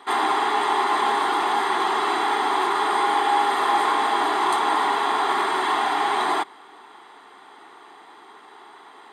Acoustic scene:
subway